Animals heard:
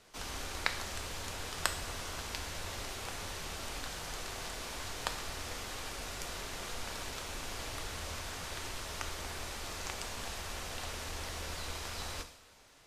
Black-throated Blue Warbler